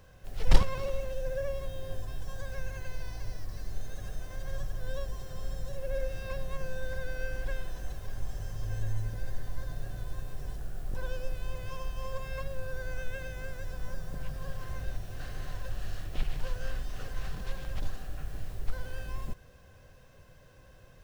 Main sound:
mosquito